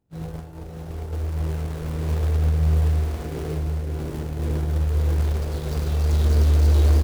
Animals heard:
Ovenbird